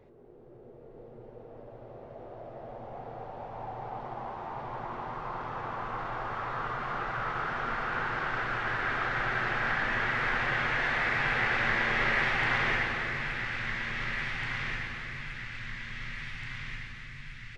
long-sweep
A bunch of various filtersweeps I created in Adobe Audition by generating whitenoise and using the filtersweep plugin. Useful for creating build-ups.
buildup, noise, white, sweep, filter, filtersweep, whitenoise